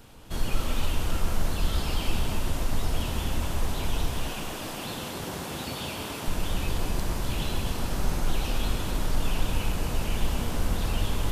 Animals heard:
Red-eyed Vireo